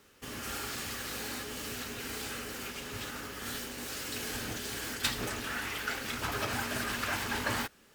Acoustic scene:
kitchen